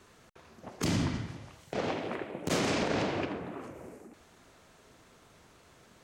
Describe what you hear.
firework background 01
Ambient firework sounds
ambient, bang, boom, destroy, explosion, firework, fire-works, fireworks, long, wide